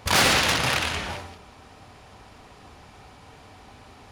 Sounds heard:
fireworks, explosion